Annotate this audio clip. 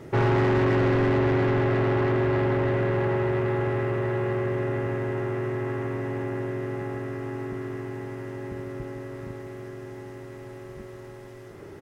Another tasty piano ending. Played on a Yamaha Clavinova. Please download and enjoy.